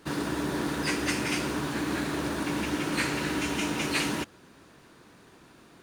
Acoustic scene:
park